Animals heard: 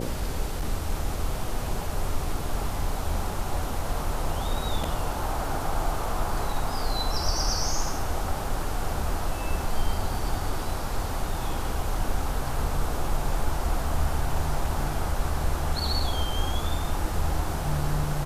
Black-throated Blue Warbler, Black-throated Green Warbler, Blue Jay, Eastern Wood pewee, Hermit Thrush